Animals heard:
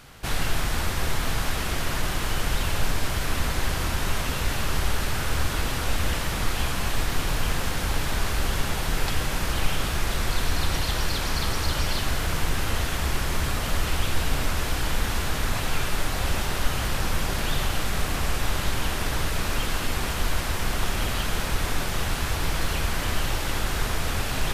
Ovenbird, Red-eyed Vireo